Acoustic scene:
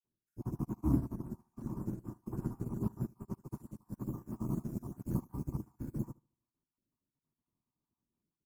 subway